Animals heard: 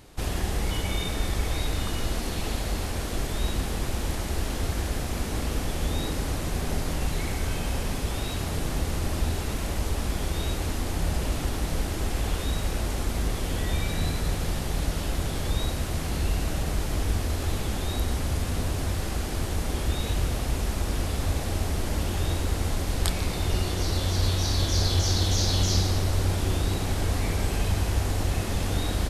Eastern Wood-Pewee, Ovenbird, Wood Thrush